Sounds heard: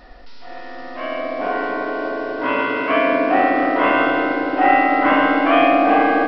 keyboard (musical), musical instrument, music